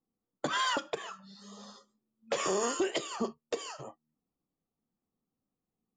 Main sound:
cough